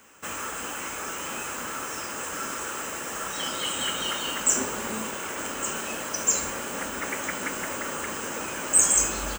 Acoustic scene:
park